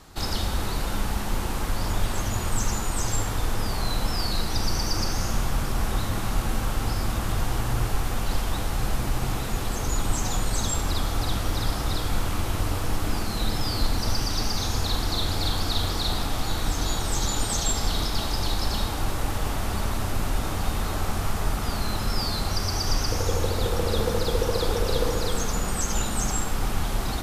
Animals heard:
Black-throated Blue Warbler, Blackburnian Warbler, Ovenbird, Red-eyed Vireo